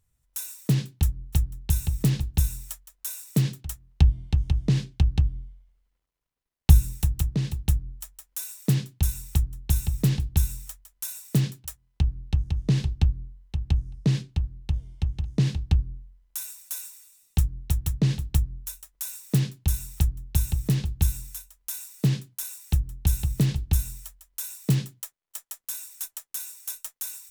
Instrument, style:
drum kit, hiphop